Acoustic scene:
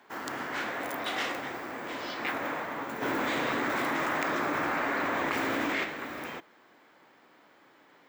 residential area